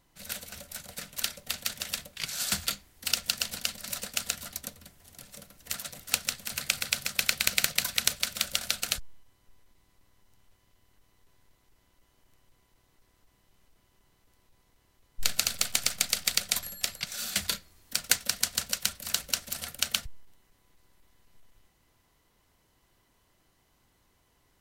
manual typewriter some end returns